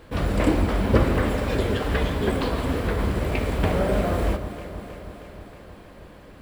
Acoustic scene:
subway station